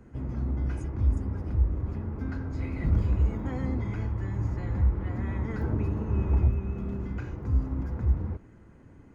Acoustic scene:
car